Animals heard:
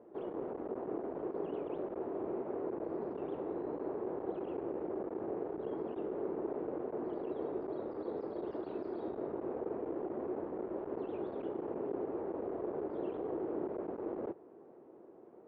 Eastern Wood pewee, Ovenbird, Red-eyed Vireo